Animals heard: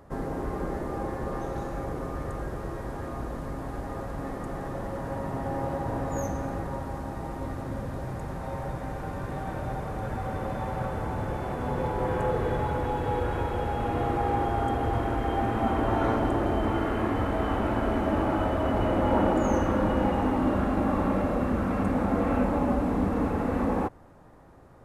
American Robin